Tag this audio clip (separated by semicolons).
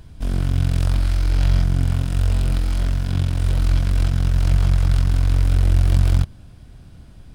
buzz; cloth; machine; massage; mechanical; stereo; vibrations; vibrator